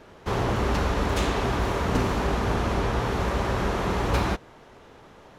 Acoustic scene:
subway station